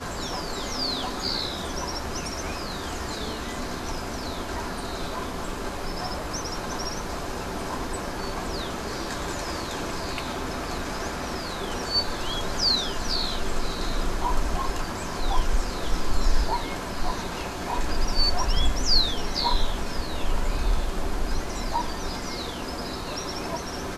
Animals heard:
Rufous-collared Sparrow